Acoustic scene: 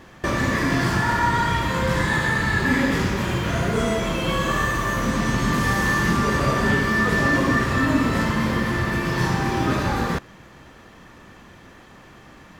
cafe